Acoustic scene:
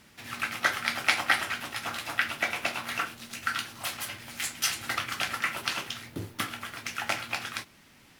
restroom